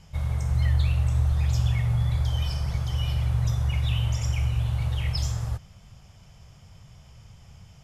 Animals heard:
Gray Catbird